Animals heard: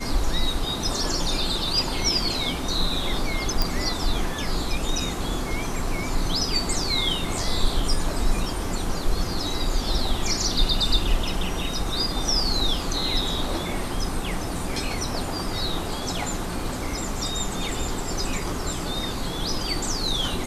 House Wren, Rufous-collared Sparrow, Yellow-backed Oriole